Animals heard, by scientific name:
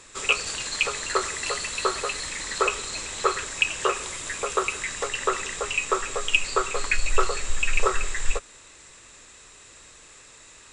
Boana bischoffi, Boana faber, Boana leptolineata, Sphaenorhynchus surdus